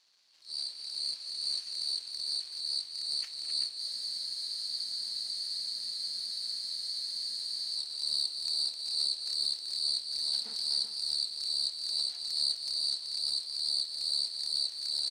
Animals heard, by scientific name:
Eumodicogryllus bordigalensis